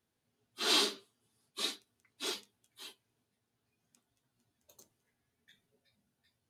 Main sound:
sniff